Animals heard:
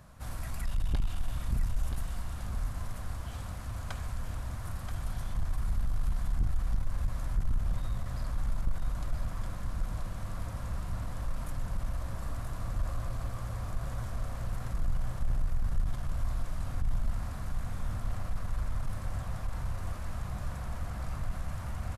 Eastern Phoebe, Red-winged Blackbird